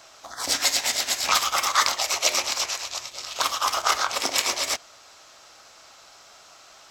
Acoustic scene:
restroom